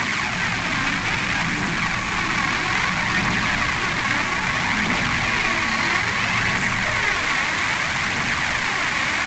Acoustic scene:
subway station